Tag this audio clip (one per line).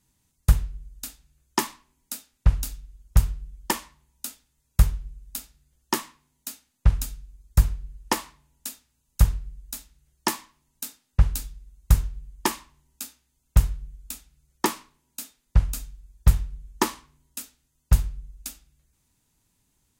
110-bpm
ballad
beat
drums